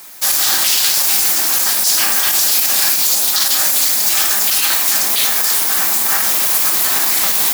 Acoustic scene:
restroom